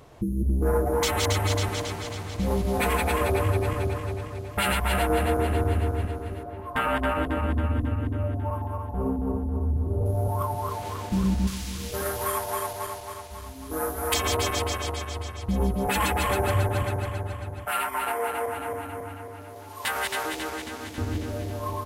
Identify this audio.
This is used by fliter of a vst BP 48 FX using a sharp nice smoothing synth sound
Acoustic, Bass, Beat, Celtic-Harp, Drum, Drums, Ethnic, Faux, Funk, Guitar, Harp, Hit, Japanese, Koto, Loop, Melody, Music, Nylon, Plucked, Rhythm, Snare, Snickerdoodle, String, Strings